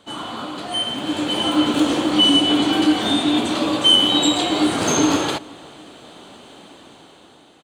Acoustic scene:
subway station